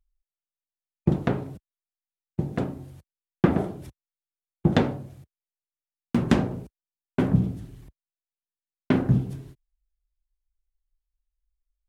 Footsteps on Metal Platform Wearing Brogues 2
Recording of me walking on the bottom of a metal wheelbarrow whilst wearing brogues.
Low frequency rumbly thumping against metal, with mid frequency slap of shoe.
Recorded with a Zoom H4N Pro field recorder.
Corrective Eq performed.
This could be used for the action the sound suggests, or for someone walking over a metal walkway.